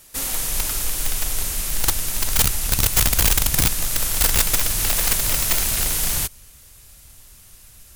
Wind in the bamboo grove